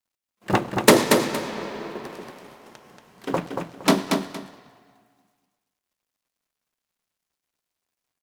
MITSUBISHI IMIEV electric car DOOR open
electric car DOOR open
DOOR, electric, car, open